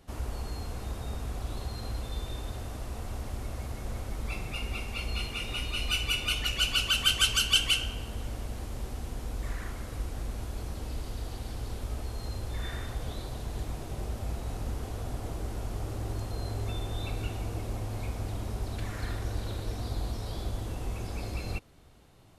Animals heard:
Black-capped Chickadee, Eastern Towhee, Northern Flicker, Ovenbird, Red-bellied Woodpecker